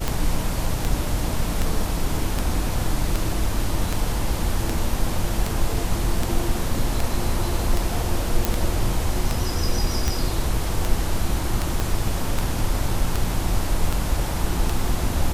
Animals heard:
Yellow-rumped Warbler